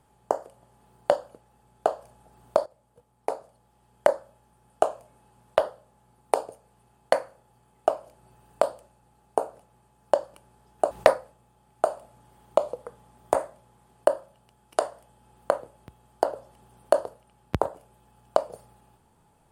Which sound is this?
A recording of a two legged hoofed walk. Made with cups and optimism.